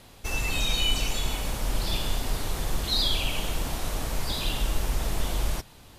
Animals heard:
Blackburnian Warbler, Hermit Thrush, Red-eyed Vireo